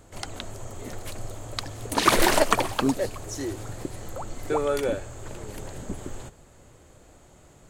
Recorded in 2011 on the documentary "Arutam" project. With a Rode Stereo XY mic thru a Boom. This one was recorded on a float doing a little swimming with piranias :)
ambience, atmo, atmosphere, boat, ecuador, equador, field-recording, Float, jungle, Mike-Woloszyn, primary-rainforest, rainforest, River, stereo, Tunk, Water, Woloszy, Woloszyn-Mike